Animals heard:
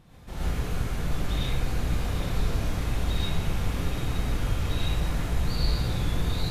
American Robin, Eastern Wood pewee